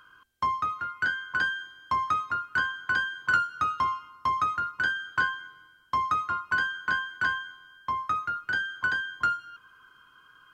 Piano Jazz Fill
jazz, music, piano